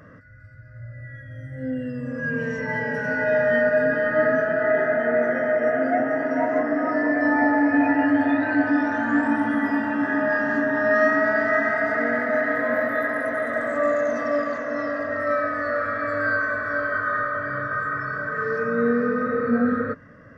howling animal 0U16apt2
An accidental product of playing with a synthesizer.
accidental, animal, artifical, bleep, howl, random, sing, slow, spatial, synth, synthetic, tweet, twitter, whale, yelp